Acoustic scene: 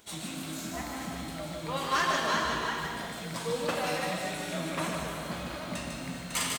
crowded indoor